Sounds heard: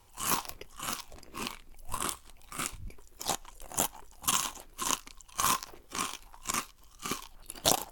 chewing and mastication